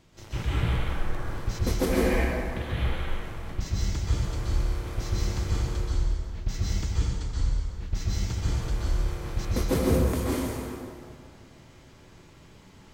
Noise Max 3
Some lovely crunchy noise, made with Max